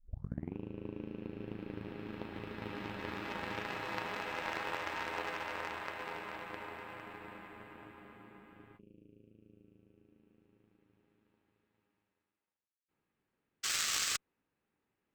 Low Dive Bomb Drones
I Created this sound using the ipod app droneo(i do all my recordings with an ipod touch $th generation).it was then processed using the ipod app sample wiz and recorded using the ipod app twisted wave,linked up using the ipod app audiobus.I hope you all enjoy and/or are able to use this